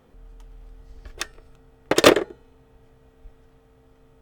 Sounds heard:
telephone, alarm